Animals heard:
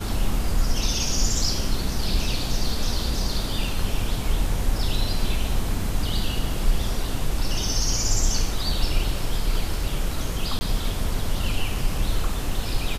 Northern Parula, Ovenbird, Red-eyed Vireo, Unknown Mammal